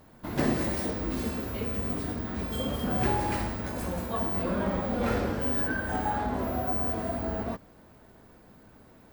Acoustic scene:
cafe